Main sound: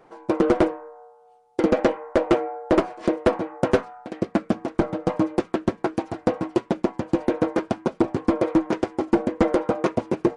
drums